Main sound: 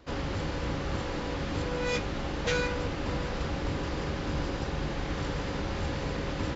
slide rail